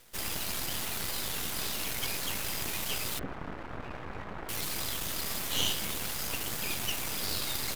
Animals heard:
Slate-colored Boubou